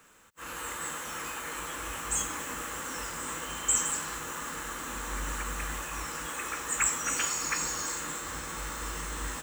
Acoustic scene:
park